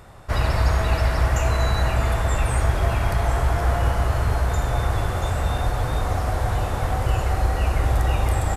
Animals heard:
Black-capped Chickadee, Common Yellowthroat, Northern Cardinal, unidentified bird